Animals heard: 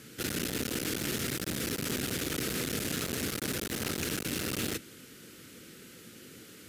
Ovenbird